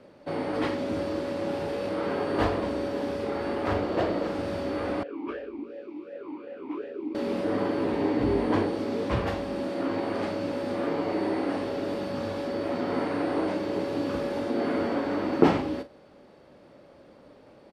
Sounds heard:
vacuum cleaner